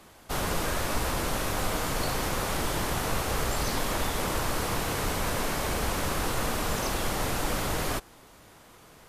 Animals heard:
Mountain Chickadee